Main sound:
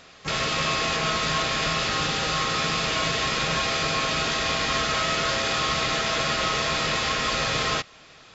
pump